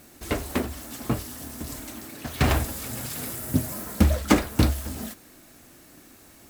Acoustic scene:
kitchen